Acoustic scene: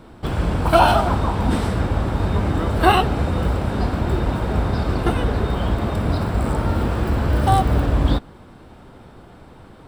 park